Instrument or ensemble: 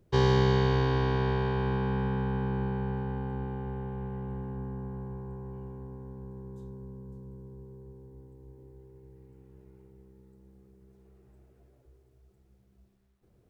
harpsichord